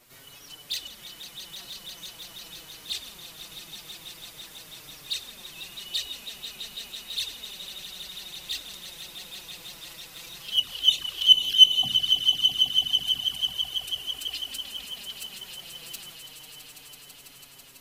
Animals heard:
Blue-naped Mousebird, Pygmy Batis, Village Weaver